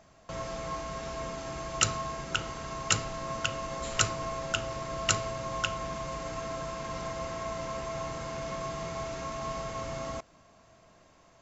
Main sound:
valve